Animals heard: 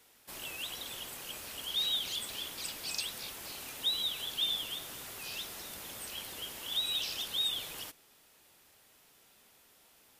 Red-backed Scrub-Robin